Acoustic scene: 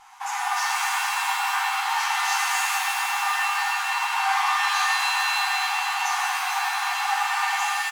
subway